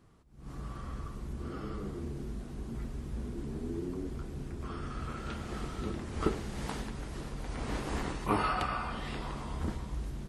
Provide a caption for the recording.
Moving while I sleep. I didn't switch off my Olympus WS-100 so it was recorded. The neighbour's moped didn't wake me up.